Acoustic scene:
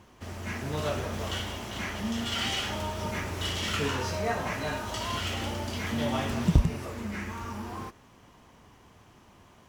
cafe